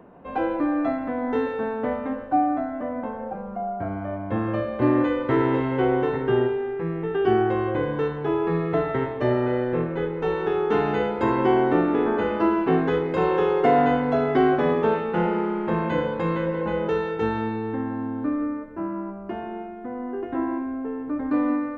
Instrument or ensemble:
solo piano